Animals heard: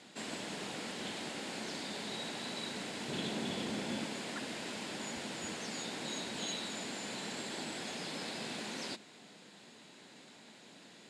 American Robin, Mountain Chickadee, Red-breasted Nuthatch, Western Tanager, Yellow-rumped Warbler